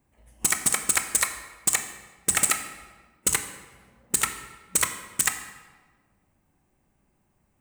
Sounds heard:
typing, domestic sounds and home sounds